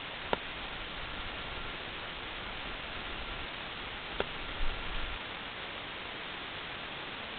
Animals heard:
Hawaii Amakihi